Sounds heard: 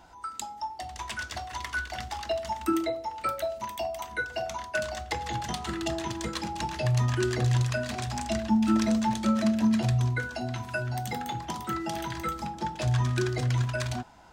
keyboard typing, phone ringing